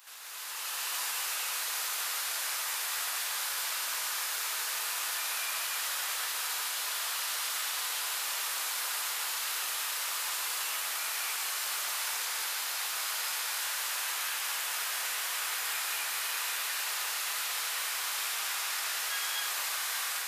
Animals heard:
American Robin